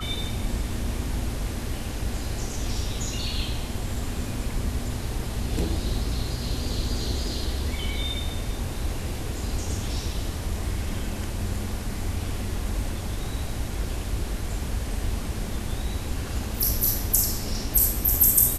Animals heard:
Eastern Wood-Pewee, House Wren, Ovenbird, Wood Thrush